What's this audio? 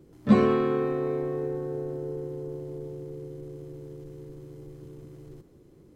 used TAB: 2120xx(eBGDAE)
acoustic, d7